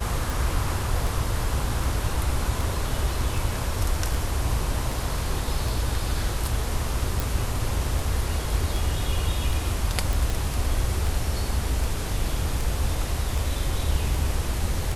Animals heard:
Veery